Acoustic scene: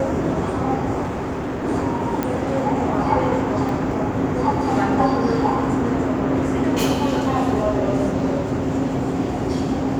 subway station